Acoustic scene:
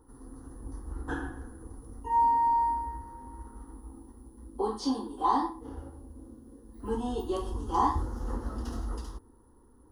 elevator